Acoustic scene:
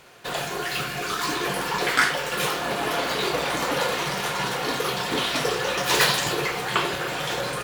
restroom